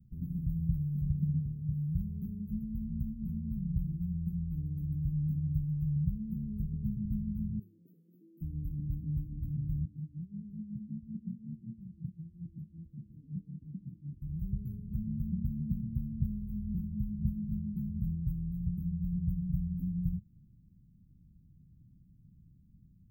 Sustain Guitar Jam no pick
one handed guitar sustain and feedback
Guitar, sustain